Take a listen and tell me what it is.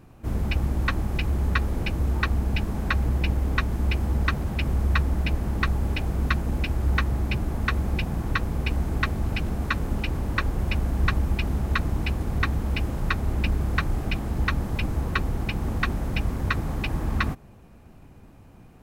110819-industrial ambience in the center of hamburg
19.08.2011: twentieth day of ethnographic research about truck drivers culture. Hamburg in Germany. the industrial zone in the center of Hamburg. Waiting for unload. Recording made inside the truck cab. Sound of the blinker and passing by cars and trucks.